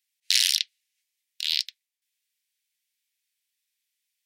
The source was captured with the extremely rare and expensive Josephson C720 microphone (one of only twenty ever made) through Amek preamplification and into Pro Tools. Final edits were performed in Cool Edit Pro. We reckon we're the first people in the world to have used this priceless microphone for such an ignoble purpose! Recorded on 3rd December 2010 by Brady Leduc at Pulsworks Audio Arts.